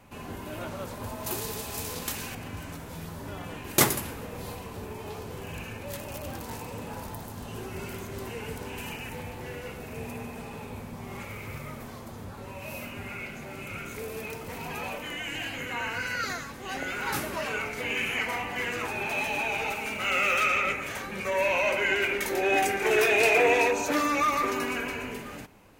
Rice pie machine. Opera music. People talking. Music in the background.
20120212